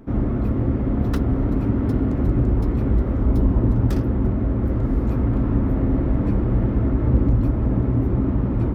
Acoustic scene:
car